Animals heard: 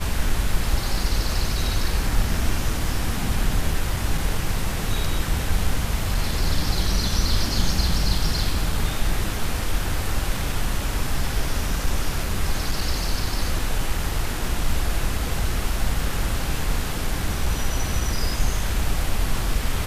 Black-throated Green Warbler, Ovenbird, Swamp Sparrow